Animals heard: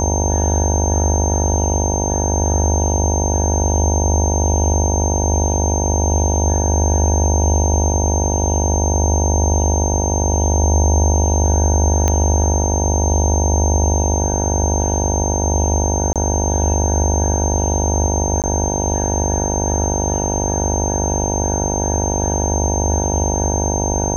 American Crow